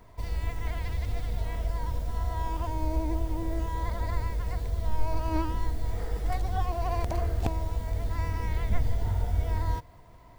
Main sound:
mosquito